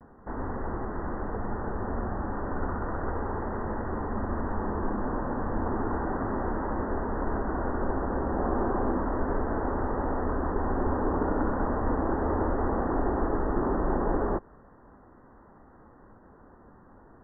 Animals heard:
Hermit Thrush, Ovenbird